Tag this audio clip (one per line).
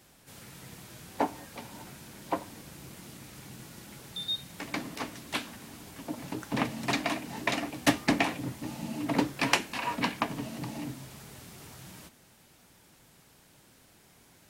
beeps
machine
electrical
mechanical
printer
electronic
click